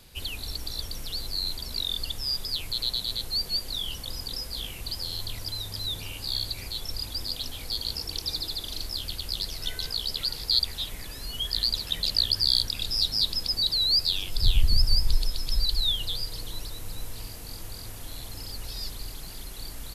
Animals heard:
Eurasian Skylark, Hawaii Amakihi